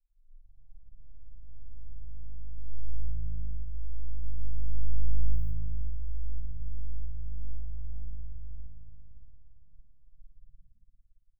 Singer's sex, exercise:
female, scales